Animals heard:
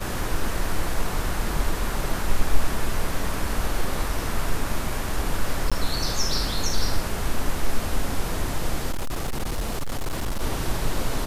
Canada Warbler